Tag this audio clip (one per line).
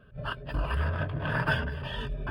sound
fx
wire
contact
sfx
microphone
metal
effect
close
steel
soundeffect